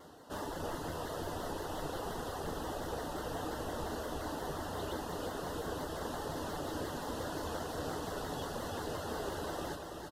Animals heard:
Red-eyed Vireo